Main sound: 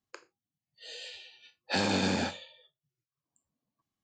sigh